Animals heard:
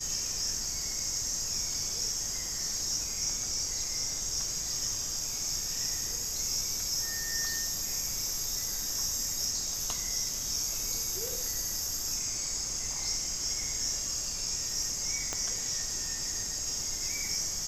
Amazonian Motmot, Black-faced Antthrush, Hauxwell's Thrush, Spot-winged Antshrike, unidentified bird